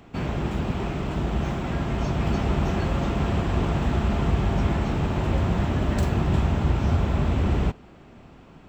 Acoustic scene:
subway